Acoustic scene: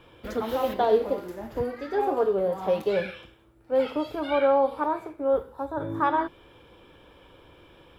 crowded indoor